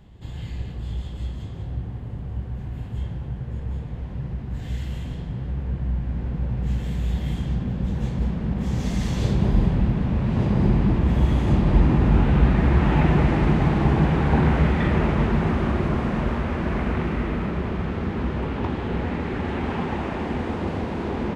180515 al. wielkopolska ambience
18.05.2015: around 10.30 p.m. Fieldrecording made on Al. Wielkopolska in Poznań (Poland). Near of the tramway flyover. Noise of traffic (cars, passing by trams). Recoder: zoom h4n with internal mics.
ambiance, cars, fieldrecording, noise, poland, pozna, road, traffic, trams